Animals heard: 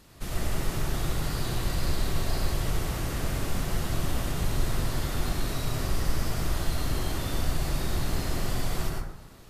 Common Yellowthroat, Winter Wren